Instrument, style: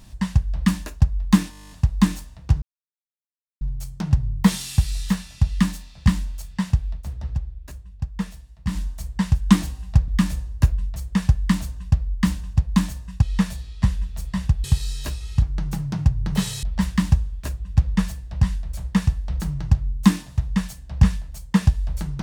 drum kit, jazz